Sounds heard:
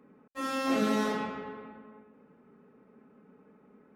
alarm